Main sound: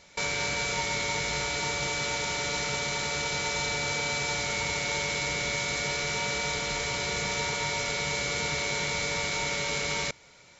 pump